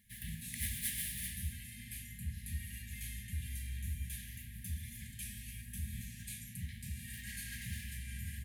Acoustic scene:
cafe